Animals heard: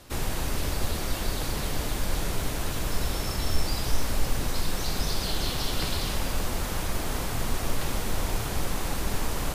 Black-throated Green Warbler, Common Yellowthroat, Northern Waterthrush